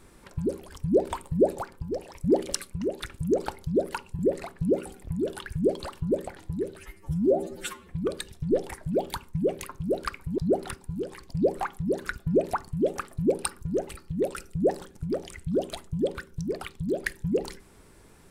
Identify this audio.
Bubbling water
Water Bubbles Bottle Plastic
Water, Bottle, Bubbles, Plastic